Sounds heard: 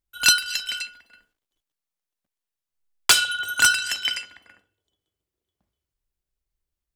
shatter, glass